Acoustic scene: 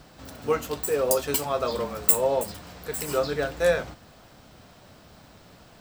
restaurant